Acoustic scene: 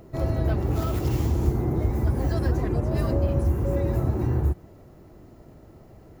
car